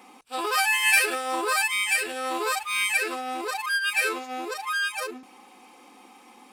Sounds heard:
harmonica, musical instrument, music